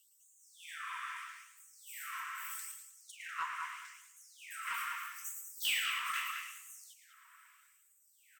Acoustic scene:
cafe